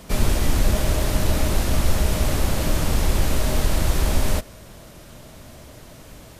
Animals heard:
Hermit Thrush